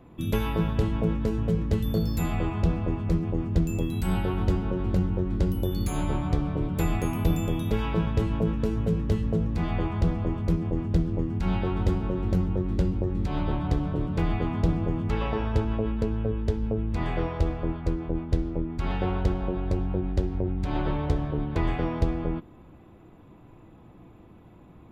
Inspired by the hustle and bustle of a trip to Europe, I made such a short project. After listening for a while, it sounds like advertising music. Maybe it seems like a cleaning product or an application can be used to advertise. For those who want to develop, I can share the sample audio files I prepared for the project. I hope you enjoy listening.